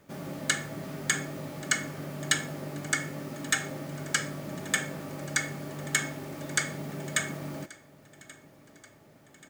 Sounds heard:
clock, mechanisms